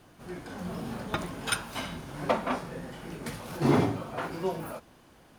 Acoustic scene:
restaurant